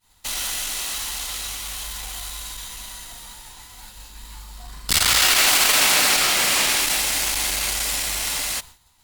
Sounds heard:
hiss